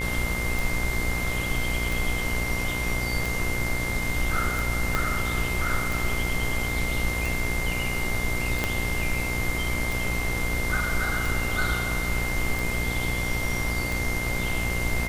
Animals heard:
American Crow, American Robin, Black-throated Green Warbler, Red-eyed Vireo